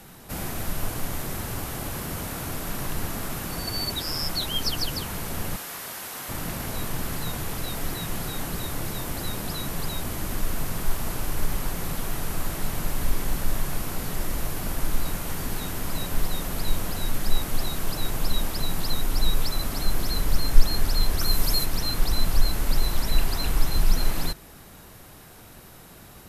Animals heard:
American Pipit, White-crowned Sparrow